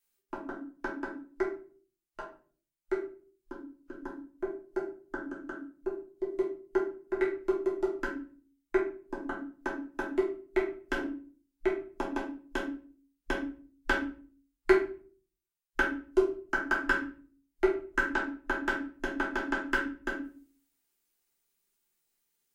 A wooden Guatemalan drum being played clunkily.
drum, Guatemalan, improvised, percussion, rhythm, wood